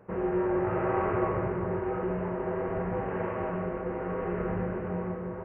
A drone - recording of a saucepan lid span on a ceramic tiled floor, reversed and timestretched then convolved with reverb.
All four samples designed to be layered together/looped/eq'd as needed.